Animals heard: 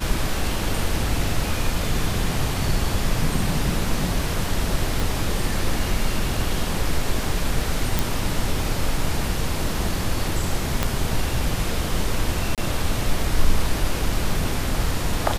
Hermit Thrush